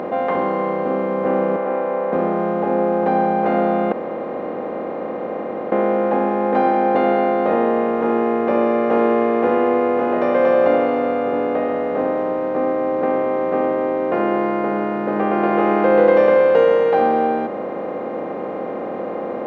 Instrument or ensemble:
solo piano